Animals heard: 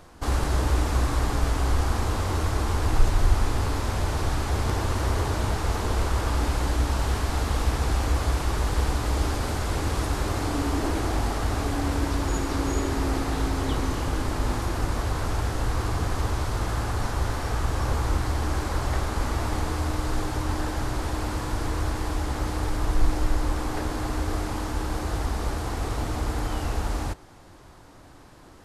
Song Sparrow, unidentified bird